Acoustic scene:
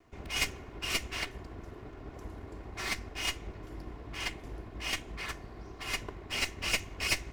park